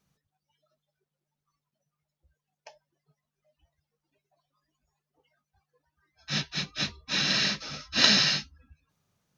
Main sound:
sniff